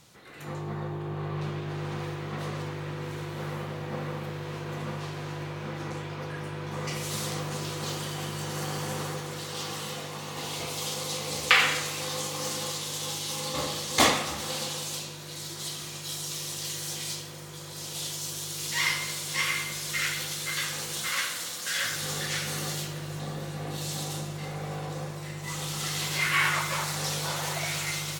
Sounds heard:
cutlery dishes, microwave, running water, wardrobe drawer open close